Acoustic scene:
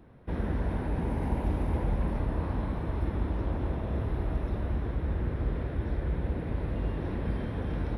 street